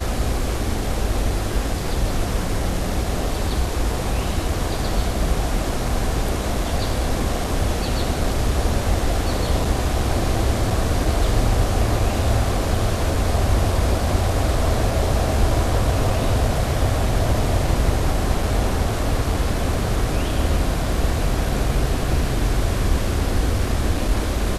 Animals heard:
American Goldfinch, Great Crested Flycatcher